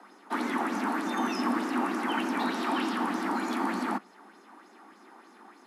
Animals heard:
Gray Catbird, Red-winged Blackbird